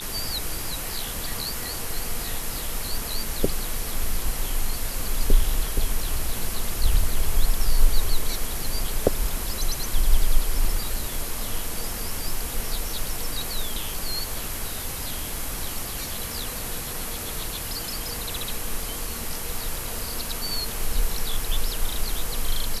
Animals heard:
Eurasian Skylark, Hawaii Amakihi